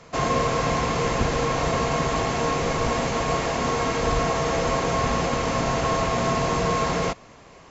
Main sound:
fan